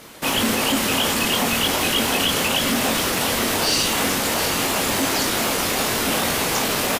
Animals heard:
Yellow-breasted Apalis